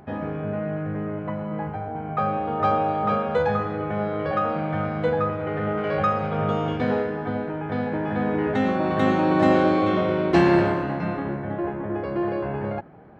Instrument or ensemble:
solo piano